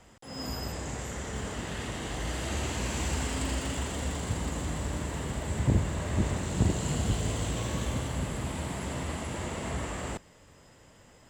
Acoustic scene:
street